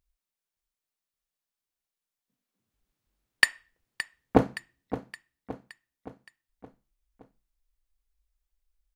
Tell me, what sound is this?
tapping with beer 3
Tapping with two glasses of beers.
Czech, Panska, PanskaCZ